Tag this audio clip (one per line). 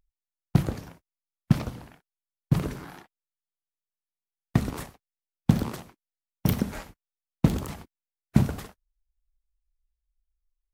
boot
boots
clean
dr05
feet
field
floor
foot
footstep
ground
interior
recording
run
tascam
tile
tiles
walk
walking